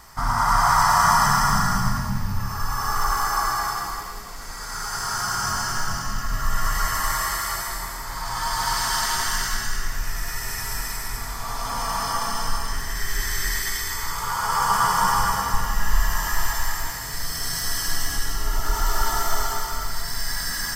Distant horror ambient
A sound i created in audacity using paulstretch and a couple of pitch, tempo and trebble boost effects.
Ambience, Ambient, Horror, Scary, Suspense, Thriller